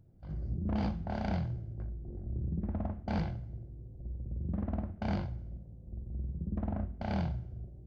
Guitar Noise Slice
Other than cutting, slicing-- no effects were applied. Guitar.
Effects, Effect, Guitar